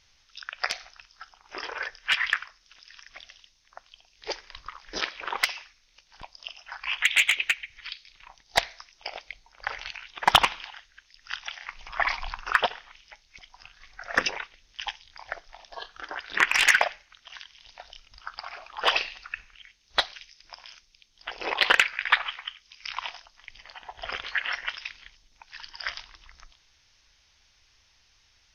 Content warning
monster, zombie, undead, evil, eating, horror